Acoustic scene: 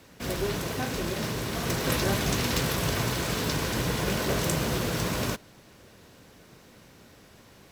kitchen